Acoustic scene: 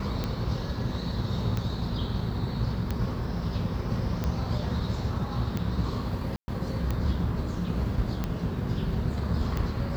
residential area